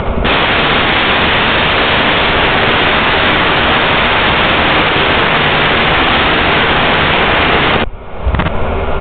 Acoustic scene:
street